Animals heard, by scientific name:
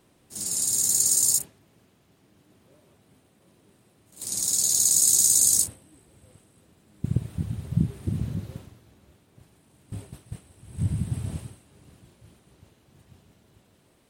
Chorthippus biguttulus